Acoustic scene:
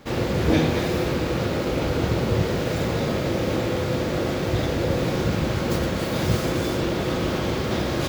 subway station